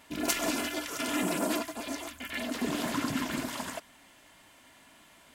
This is a friend's toilet, recorded in March 2008 from Nashville, Tennessee, United States, using a Zoom h4 and a set of Cad M179 studio condensers.